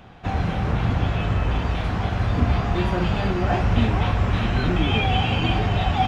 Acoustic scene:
residential area